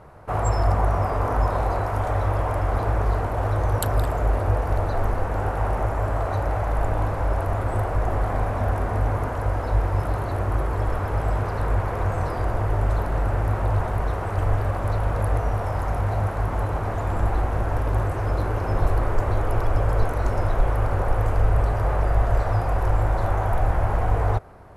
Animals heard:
Song Sparrow, unidentified bird